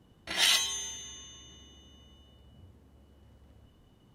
Sword Slice 19
Nineteenth recording of sword in large enclosed space slicing through body or against another metal weapon.
slice, foley, sword-slash, slash, sword, movie